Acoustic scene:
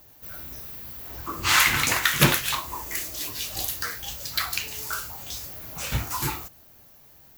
restroom